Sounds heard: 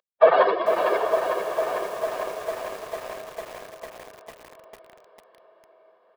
explosion